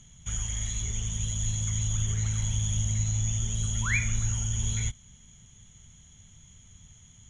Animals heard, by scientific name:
Leptodactylus fuscus